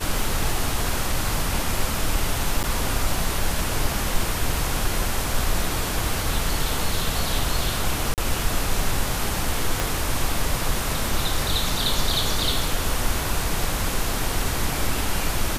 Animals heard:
Ovenbird